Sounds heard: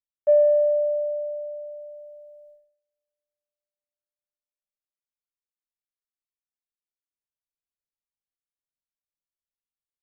mallet percussion, percussion, musical instrument, music